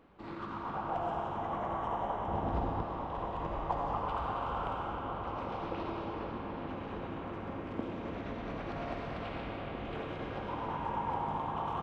teeth brushing
film, OWI, teeth-brushing